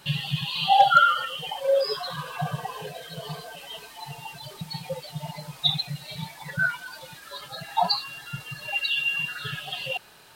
Artifacts in recording could be a problem, but what will be if you record only them?
...crazy idea? Probably. There, I've mixed eight records of „nothing” from my microphone.
artifacts, digital, weird, crazy, microphone, strange